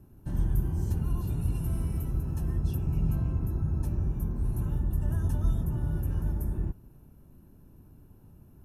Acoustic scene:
car